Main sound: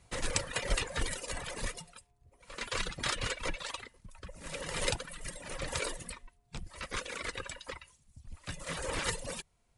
lawn mower